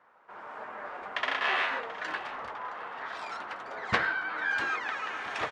creaking door
Sound of a screen door closing.